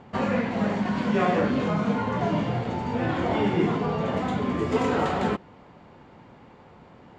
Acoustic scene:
cafe